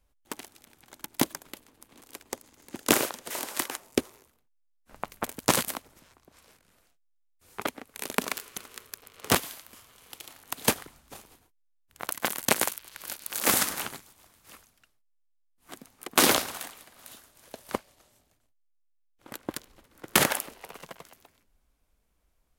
Foley Natural Ice Breaking Sequence Stereo
Sequence, Ice Breaking in Iceland.
Gear : Tascam DR-05
break, breaking, crack, cracking, crunch, crush, foley, ice, ice-crack, iceland, natural, scratch, smash, tascam, winter